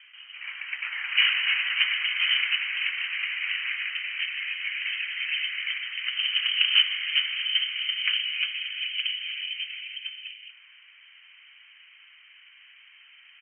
Far distant thunder from a lightning strike, this was edited in audacity